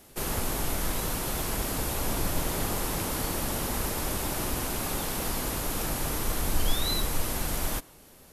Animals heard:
Hawaii Amakihi